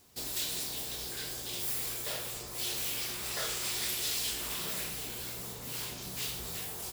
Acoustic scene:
restroom